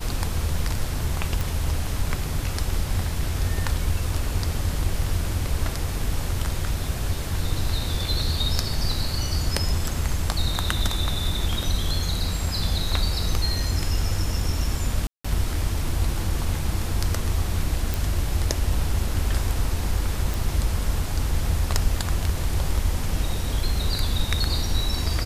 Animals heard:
Hermit Thrush, Ovenbird, Winter Wren